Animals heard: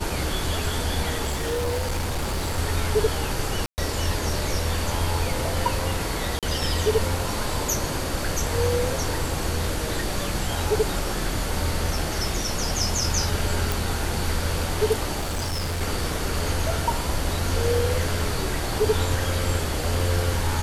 Andean Motmot, Slate-throated Redstart, White-tipped Dove